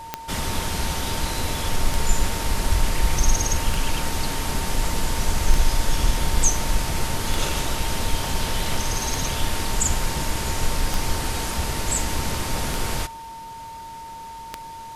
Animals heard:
House Wren, Rufous-capped Warbler